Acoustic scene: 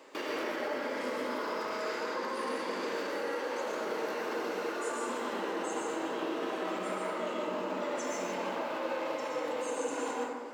subway station